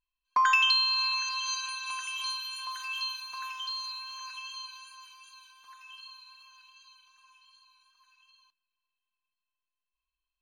Christmas Bell 1
Christmas Bell, produced in Pro Tools with Native Instruments.